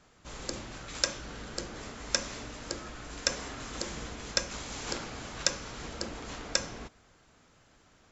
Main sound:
valve